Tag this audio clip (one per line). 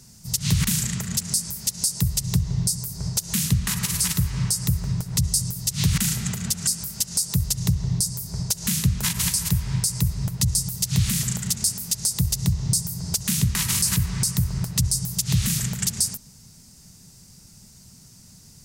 loop
beat
128bpm
140bpm
electro
glitch
110bpm
dance
dubstep
club
free
trance